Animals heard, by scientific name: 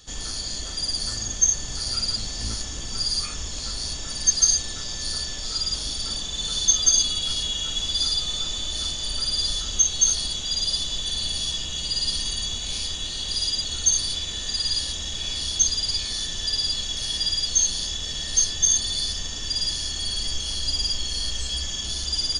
Boana albomarginata